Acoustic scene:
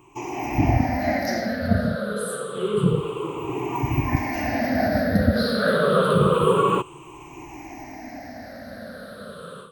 subway station